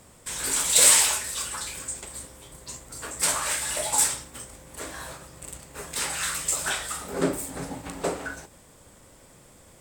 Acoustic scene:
restroom